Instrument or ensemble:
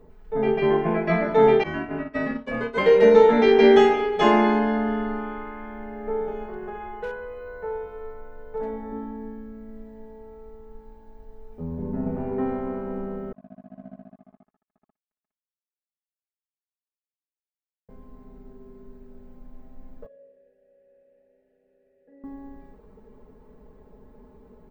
solo piano